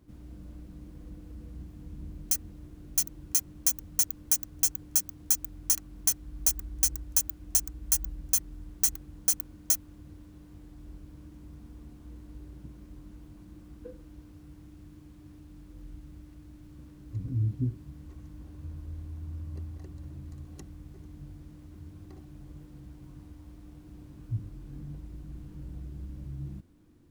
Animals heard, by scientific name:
Isophya camptoxypha